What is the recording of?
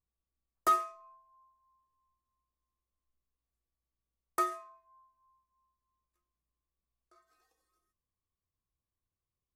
Several bongs I made using a jar and a spoon